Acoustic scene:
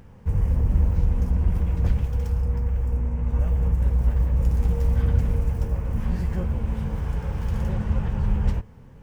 bus